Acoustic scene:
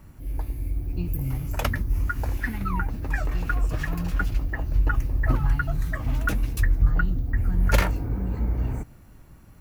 car